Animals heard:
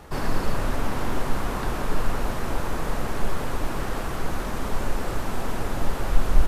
Dark-eyed Junco